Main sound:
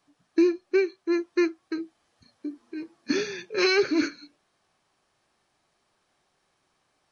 crying